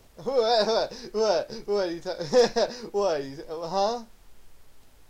gibber gabber
Gabber, Gibber, Scribble